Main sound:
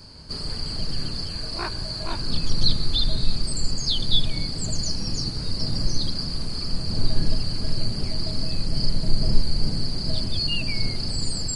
cowbell